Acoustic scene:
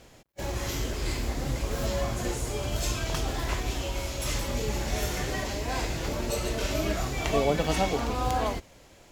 restaurant